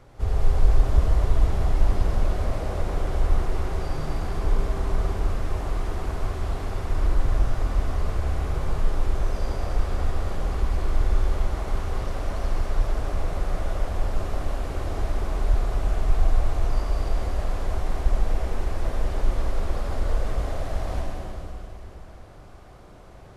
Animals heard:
American Goldfinch, Red-winged Blackbird, unidentified bird